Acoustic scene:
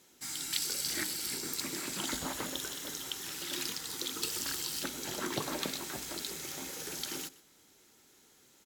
restroom